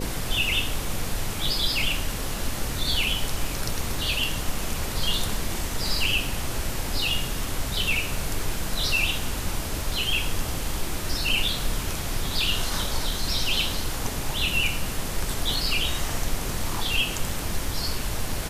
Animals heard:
Ovenbird, Red-eyed Vireo